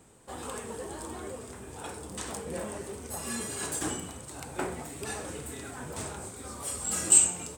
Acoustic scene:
restaurant